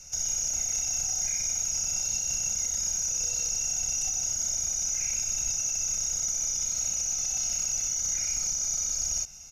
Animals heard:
Black-faced Antthrush, Gray-fronted Dove, Great Antshrike